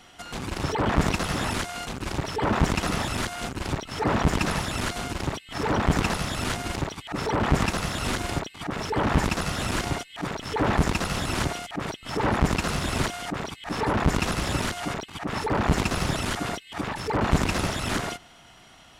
rhythmic bright burble n glitch
Casio CA110 circuit bent and fed into mic input on Mac. Trimmed with Audacity. No effects.